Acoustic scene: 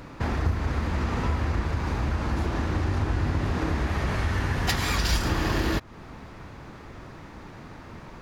residential area